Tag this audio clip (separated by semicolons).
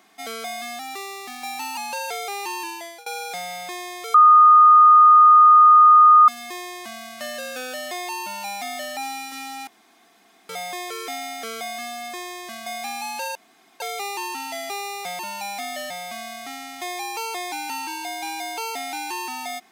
Ice; cream; chime